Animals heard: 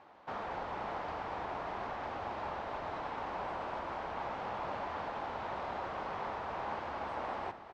Golden-crowned Kinglet, Mountain Chickadee